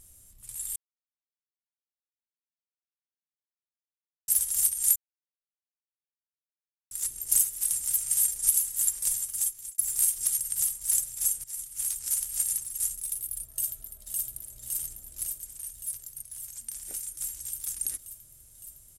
sound of falling money
sound of falling coins
som de moedas
Gravado para a disciplina de Captação e Edição de Áudio do curso Rádio, TV e Internet, Universidade Anhembi Morumbi. São Paulo-SP. Brasil.